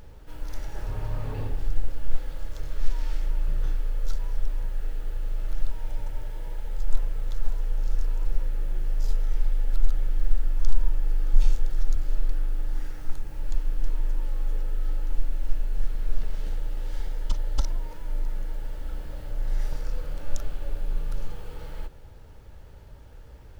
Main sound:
mosquito